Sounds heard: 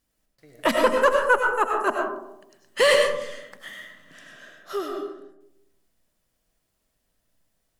giggle, laughter, human voice